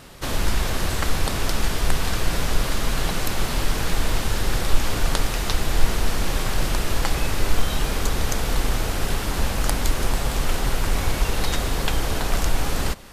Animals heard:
Hermit Thrush